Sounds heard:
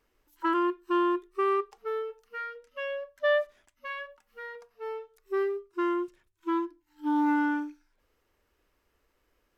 wind instrument and woodwind instrument, musical instrument, music